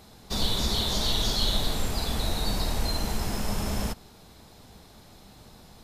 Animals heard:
Ovenbird, Winter Wren